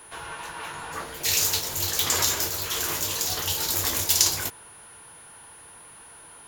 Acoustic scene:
restroom